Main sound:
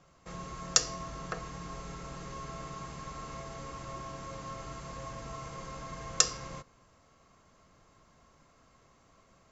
valve